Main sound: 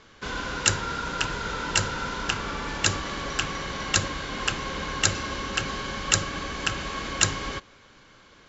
valve